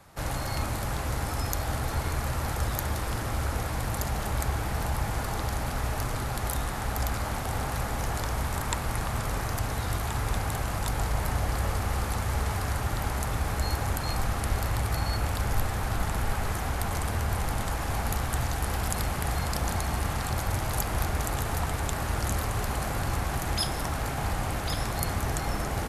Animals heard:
Blue Jay, Hairy Woodpecker